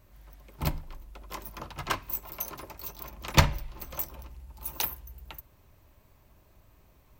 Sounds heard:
door open close, keychain